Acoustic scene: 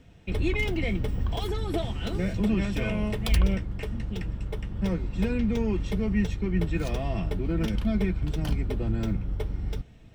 car